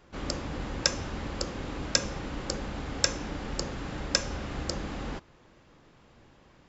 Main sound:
valve